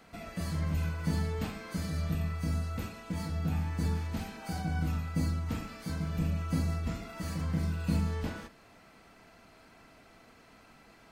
Music from the middle ages 07 2013-08-10 Douce Dame Jolie
This piece is called "Douce Dame Jolie"
This was recorded a fine Saturday in august, at the local viking market in Bork, Denmark. Three musicians played a little concert inside the viking church. Unfortunately i have no setlist, so i can't name the music.
Recorded with an Olympic LS-100 portable recorder, with internal mics.
Please enjoy!
bagpipe, band, bork, concert, denmark, Douce-Dame-Jolie, drum, drums, entertainment, fedel, fiddle, field-recording, gige, gigue, historical, history, hurdy-gurdy, instrumental, internal-microphone, jutland, medieval, middle-age, middle-ages, music, musicians, olympus-ls100